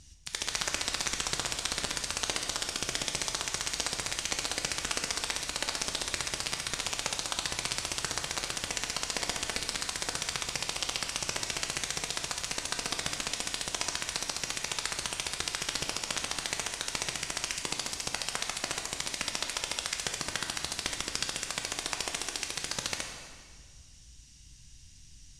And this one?
A fast ticking sound made from some sort of clockwork mechanism running at full speed. Sounds almost similar to "Fast Ticking Slowing Down" (one of my other sounds) but a lot faster and not slowing down as much
clock, wind-up, clockwork, industrial, old, fast, ticking, time